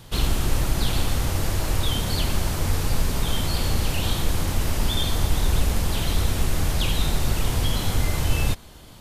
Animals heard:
Blue-headed Vireo, Hermit Thrush